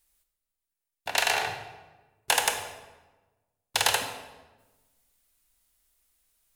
Chair creaking back and forth 01
Chair creaking back and forth. Recorded on a Q2HD Zoom recorder.
chair, creak, creaking, creaking-chair, creaky, squeak, squeaking, squeaky, wood